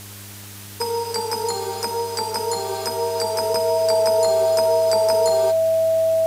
Christmas Bells 1
Christmas stuff can never come too early, right? This is a bell melody for holiday songs. It's really cool-sounding. This sound was created with Groovepad.
dance, edm, holiday, jolly, santa-clausxmas, techno, wintermerry